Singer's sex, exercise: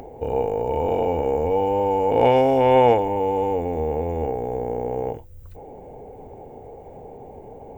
male, arpeggios